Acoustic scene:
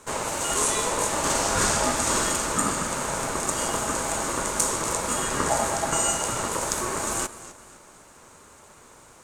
subway station